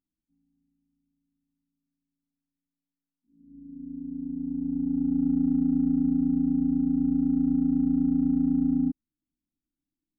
radar scanner deepsea hydrogen skyline com
A subtle rumbling or pulsing that could resemble a spacecraft or underwater computer system ... Enjoy!
Made in FL Studio 10
space, rumble, underwater, sub, scanning, submarine, radar, pulsing, depth, growl